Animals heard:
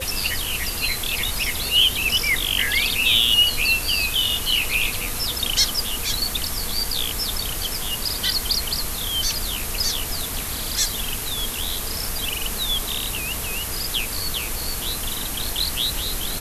Chinese Hwamei, Eurasian Skylark, Hawaii Amakihi